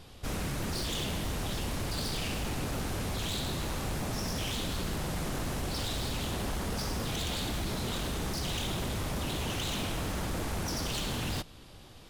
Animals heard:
Red-eyed Vireo